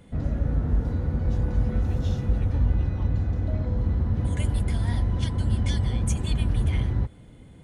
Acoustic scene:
car